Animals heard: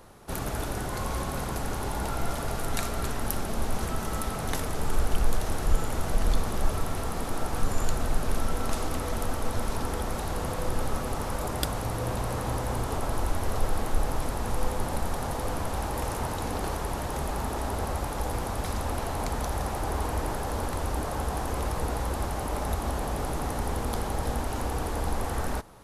Canada Goose